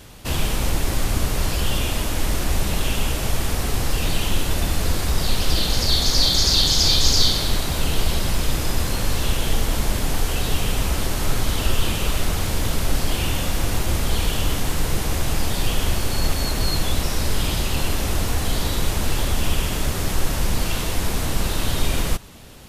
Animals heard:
Black-throated Green Warbler, Ovenbird, Red-eyed Vireo